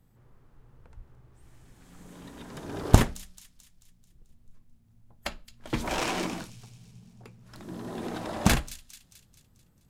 RG Window
Five various speeds and intensities of a sliding window opening and closing.
slide, close, open, window